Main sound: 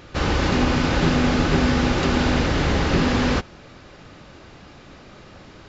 slide rail